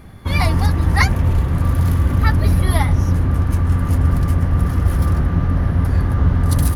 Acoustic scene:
car